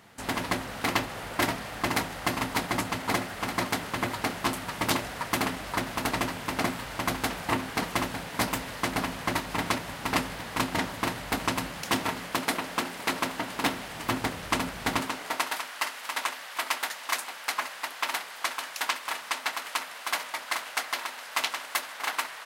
Rain and gutter dripping
Rain and run off from a gutter.